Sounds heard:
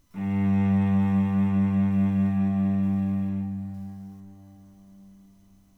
bowed string instrument, musical instrument, music